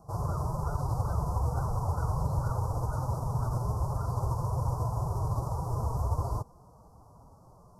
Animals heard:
American Crow, Red-eyed Vireo